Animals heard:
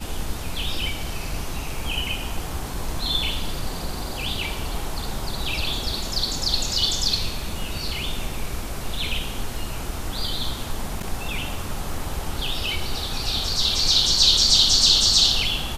American Robin, Black-throated Blue Warbler, Ovenbird, Pine Warbler, Red-eyed Vireo